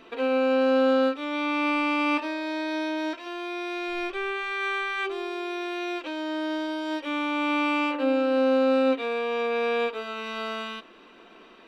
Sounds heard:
bowed string instrument, musical instrument, music